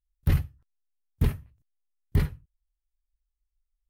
thump thud slam fist heavy
slamming fist into desk with reverb added
hit, impact, thud, thump, thunk, wood